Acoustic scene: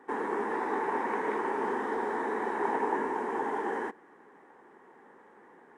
street